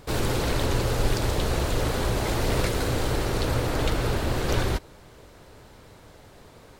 Wind in Pines with Snow and ice Falling from Trees Figuried
breeze, ice, pine, pines, snow, Trees, wind, windy